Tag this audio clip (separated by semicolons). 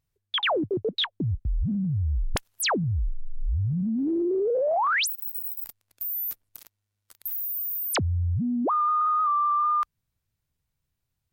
analogue; crazy; MC202